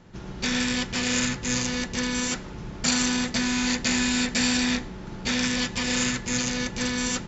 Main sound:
slide rail